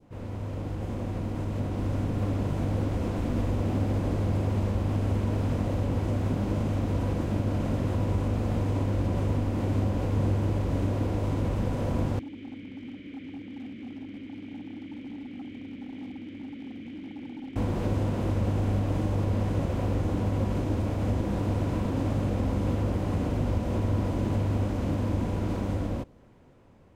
Laundry room ambiance: Complex communal laundry room ambiance containing tumble dryer. Recorded with a Zoom H6 recorder using a stereo(X/Y) microphone. The sound was post-processed in order to cut out spikes in tone.
Ambiance, Ambient-sound, Laundry-room, OWI, Room, Room-tone